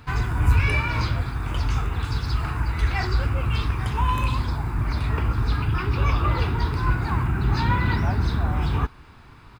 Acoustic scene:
park